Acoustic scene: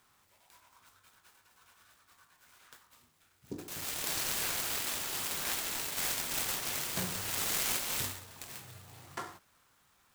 restroom